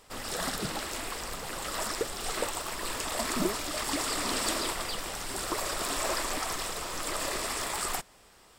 Tiny waves lapping #3
Small waves lapping on shore, Lake Pedder. Recorded 20 March 2019 with Marantz PMD661 internal mic in stereo.